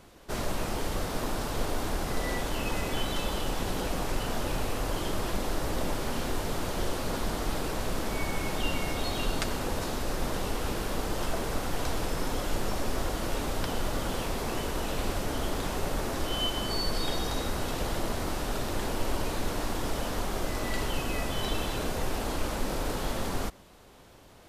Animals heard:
Hermit Thrush, Scarlet Tanager